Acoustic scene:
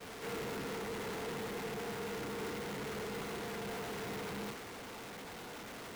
subway